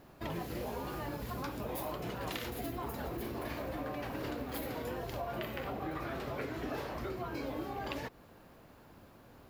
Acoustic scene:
restaurant